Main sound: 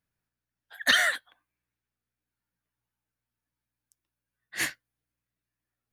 sneeze